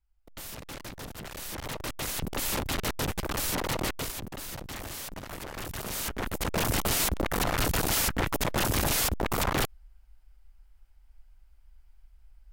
Weird Resonance Turntable-ish Breakbeat Thing
cool, break-beat, whoa, turntable, ok-wut, weird